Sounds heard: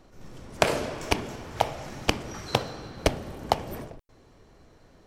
squeak, walk and footsteps